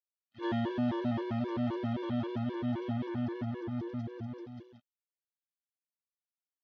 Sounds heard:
wind instrument and woodwind instrument, musical instrument, music